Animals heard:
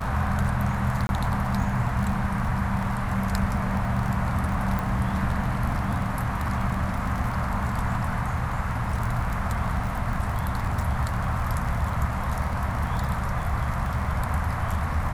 Northern Cardinal